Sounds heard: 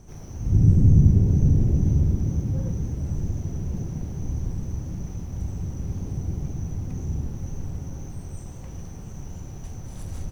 thunder, thunderstorm